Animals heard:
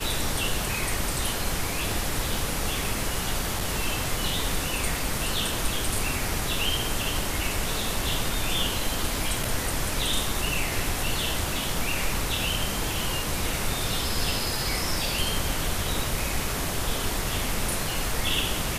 Black-headed Grosbeak, Orange-crowned Warbler